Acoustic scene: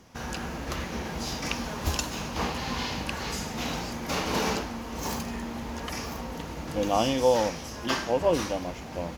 restaurant